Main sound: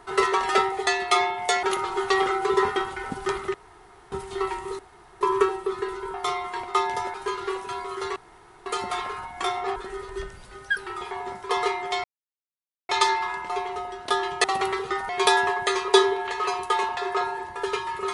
cowbell